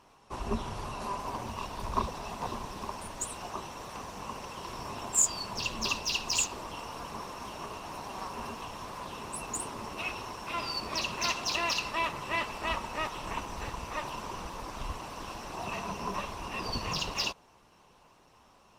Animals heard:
Cinnamon Bracken-Warbler, White-eyed Slaty-Flycatcher